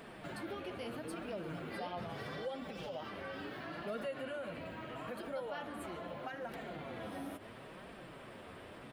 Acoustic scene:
crowded indoor